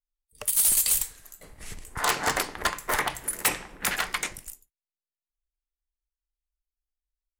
opening Padlock
close, closing, door, gate, key, keys, lock, locking, open, opening, padlock, shut, squeak, unlock, unlocking, wood, wooden